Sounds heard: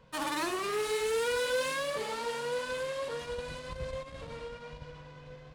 race car and auto racing, accelerating and revving and vroom, car, motor vehicle (road), vehicle, engine